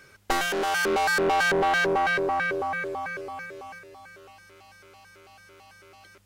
Comet low F nice noises in the fade
80s, comet, fx, portasound, pss170, retro, yamaha